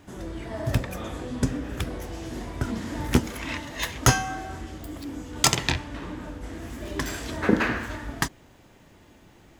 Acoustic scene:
restaurant